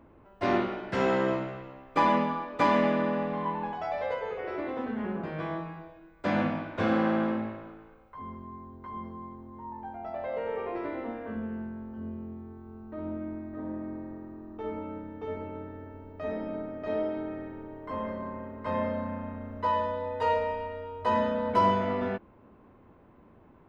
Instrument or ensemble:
solo piano